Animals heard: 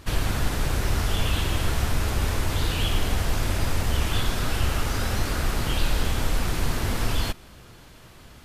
Red-eyed Vireo